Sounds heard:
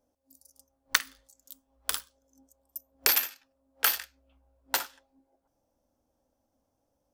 coin (dropping), domestic sounds and home sounds